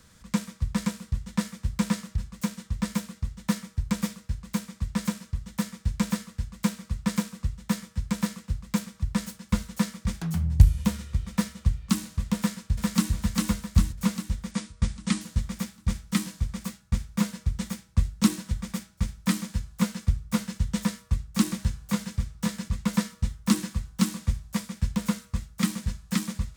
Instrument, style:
drum kit, country